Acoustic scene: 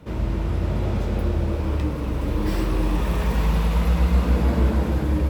street